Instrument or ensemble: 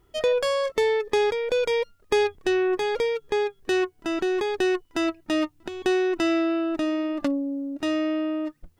acoustic guitar